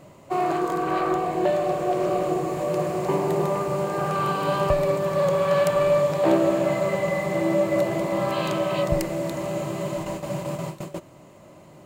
Melancholia Tape Loop
The recording was made on tape. Sony TCM 200-DV recorder. After recording, I decided to go outside and record what happened to a friend on the Zoom h1n recorder, but the creaking from a freight train intruded into the recording.
sad, vintage, depressive